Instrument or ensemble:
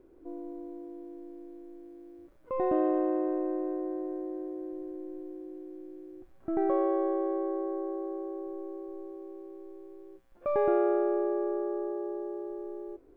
electric guitar